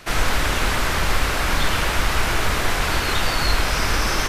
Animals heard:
Black-throated Blue Warbler, Red-eyed Vireo